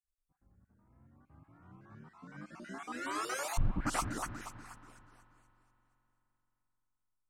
Fador - in out
In-Out, Halled, Fade, Delay, Loop, Synth